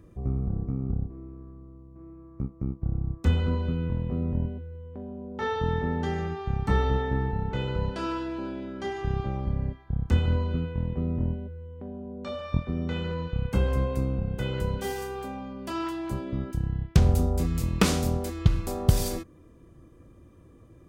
Bunny Hop
Dark but driving instrumental. Good for an outro, or documentary.